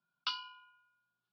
recordings of variouts trumpet extended techniques, performed by David Bithell, recorded by Ali Momeni with a Neumann mics (marked .L) and an earthwords (marked .R). Dynamics are indicated with from pp (very soft) to ff (very loud). V indecas valve, s and l indicate short and long, pitches in names indicate fingered pitches,